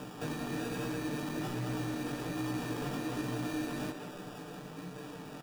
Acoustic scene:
cafe